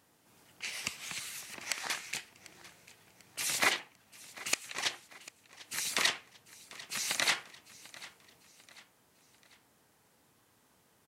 turn the page
use for turn the book page
book, turn, page